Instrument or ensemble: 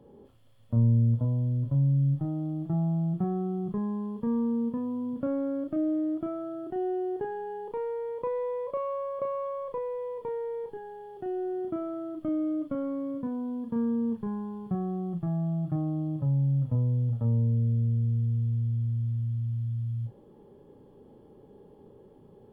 electric guitar